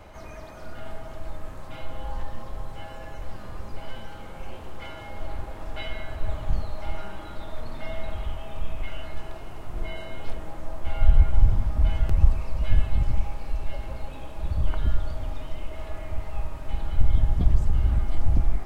Palatino with background music
Inside the Palatino’s gardens we had a relaxed walking where we could find nice views and sounds. This one with a background choir music comin’ from the city.
Dentro de los jardines del Palatino nos relajamos paseando y encontramos bonitas vistas y sonidos. El que aquí escuchamos tiene un coro musical de fondo que llega desde la ciudad.
Recorder: TASCAM DR40
Internal mics
Ambiente, Background, Birds, City, dr40, Field-recording, Garden, handheld-recorder, Jardines, Landscape, Music, Palatino, Roma, Rome, tascam, travel